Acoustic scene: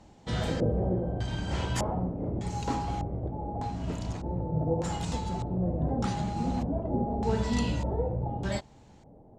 restaurant